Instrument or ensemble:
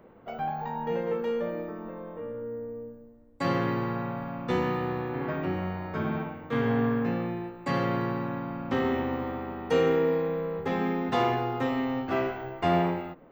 solo piano